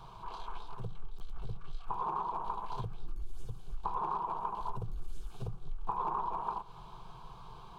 LucieMénétrier 2013 Pitter Patter
I changed the speed of a recording and added Echo and Wahwah to make it sound like hearbeats. (These sounds are extracted from personal recordings)